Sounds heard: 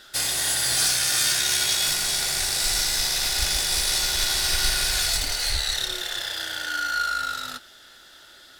sawing, tools